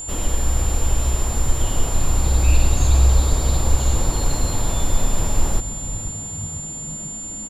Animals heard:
Black-capped Chickadee, Brown Creeper, Pine Warbler, Scarlet Tanager